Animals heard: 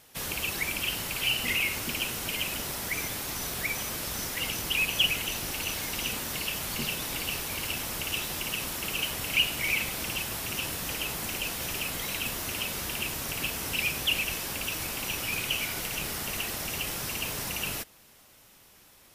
Common Bulbul, Yellow-breasted Apalis